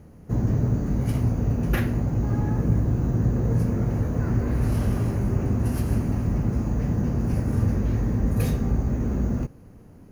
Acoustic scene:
cafe